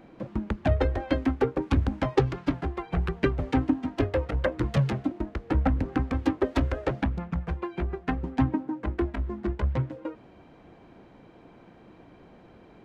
Electric Road 2 - Synth Drone Electric Cinematic Music
Abstract, Ambient, Atmosphere, Drone, Electronic, Film, Movie, Music, Pad, Retro, Synth